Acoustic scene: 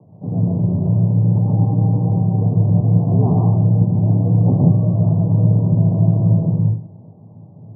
car